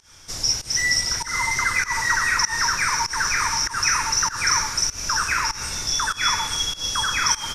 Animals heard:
Amazonian Grosbeak, Black-faced Antthrush, Buff-breasted Wren, Hauxwell's Thrush, Thrush-like Wren, unidentified bird